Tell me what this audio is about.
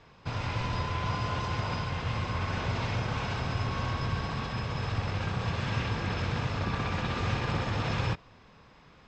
This is the warm up then lift off of an Erickson Sky Crane. It was operating out of the central Cascade mountains in Washington state, in the US. This helicopter is for fire fighting, and can carry 3,000 gallons of water or retardant to a fire - it's enormous. There are only 31 Sky Cranes in existence, and in August of 2018 we have two of them fighting fires in our surrounding mountains.
chopper, fire, helicopter, helo, methow, turbine, winthrop